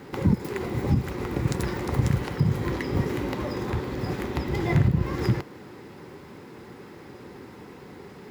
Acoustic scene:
residential area